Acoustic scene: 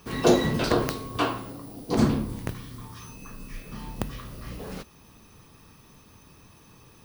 elevator